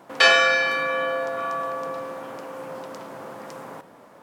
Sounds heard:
church bell, bell